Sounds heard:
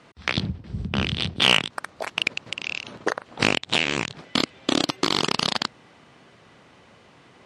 fart